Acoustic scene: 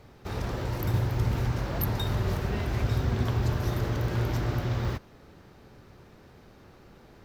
residential area